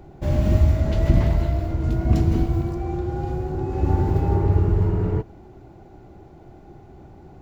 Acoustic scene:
bus